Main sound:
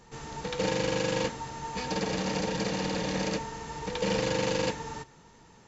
slide rail